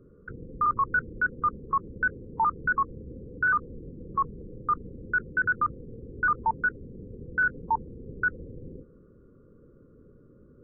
This piece can easily be looped time and time again.
scifi, ambience